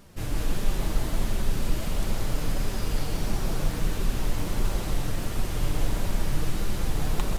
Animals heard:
Black-throated Green Warbler, Red-eyed Vireo